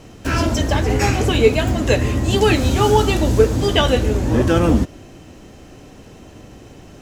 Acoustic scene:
crowded indoor